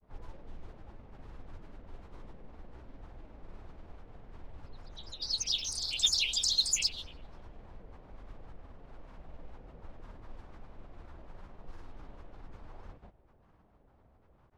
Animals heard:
Ovenbird